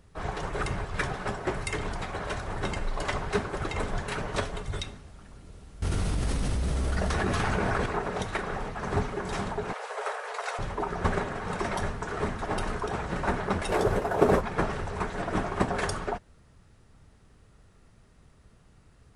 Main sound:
washing machine